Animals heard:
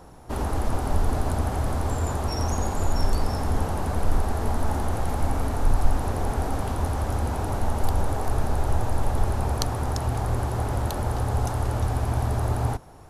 Brown Creeper